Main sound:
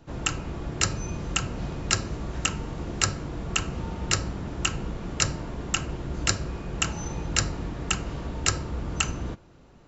valve